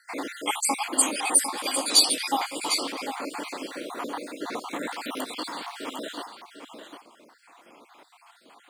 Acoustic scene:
subway